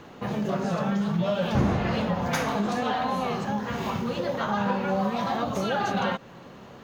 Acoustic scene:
crowded indoor